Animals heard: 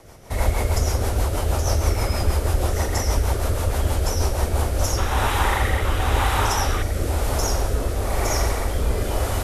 Eastern Kingbird, Red-winged Blackbird, Wood Thrush